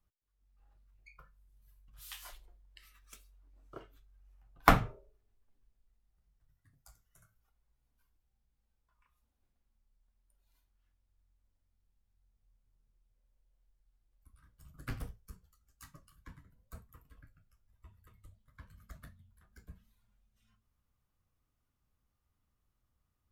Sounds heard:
keyboard typing